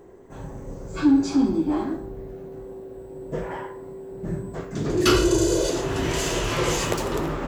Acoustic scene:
elevator